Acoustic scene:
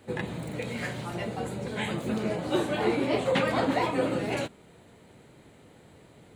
restaurant